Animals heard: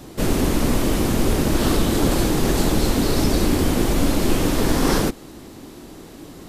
Magnolia Warbler